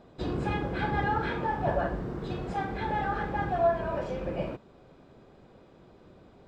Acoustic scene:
subway